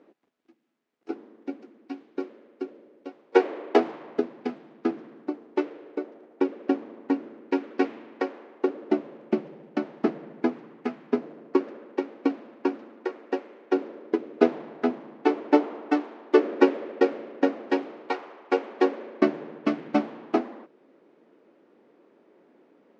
Microphone rhythmically tapped and set to a vocoder
rhythm, synth, vocoder